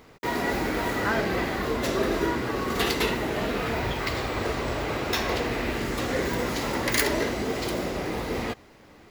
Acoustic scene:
crowded indoor